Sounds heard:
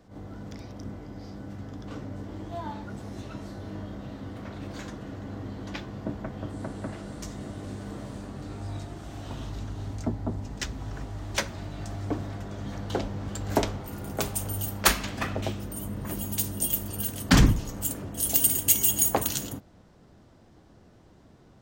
door open close, footsteps, keychain